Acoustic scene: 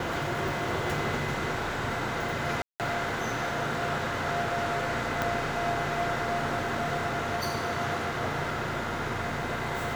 subway